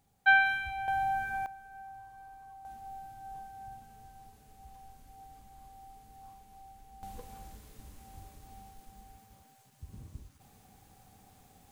a multisample pack of piano strings played with a finger